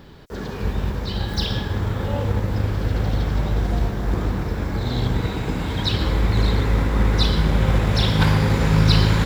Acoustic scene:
residential area